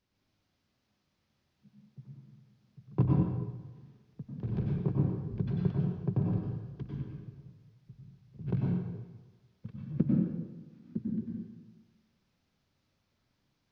Contact Stair Creak 1
Creaks and groans. Muffled with a bit of crunch from microphones
Microphone: 2 x cDucer contact mic's in stereo
Wood, France, Noirlac-Abbey, Muffled, Groans